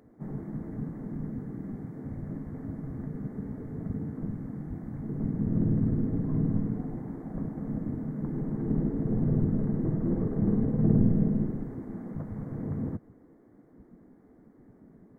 A violin pitched down and effected.
violin, drone, tense, suspense